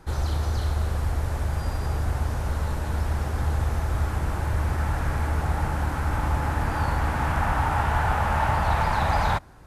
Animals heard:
Ovenbird